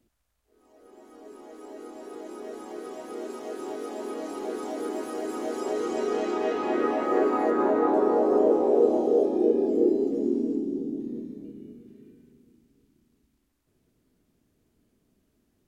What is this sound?
synth loop with lo pass filter and delay